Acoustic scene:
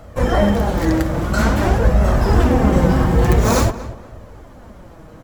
restaurant